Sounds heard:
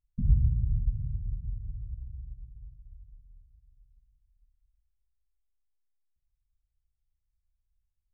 boom, explosion